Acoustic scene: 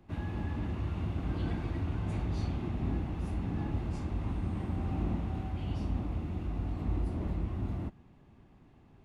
subway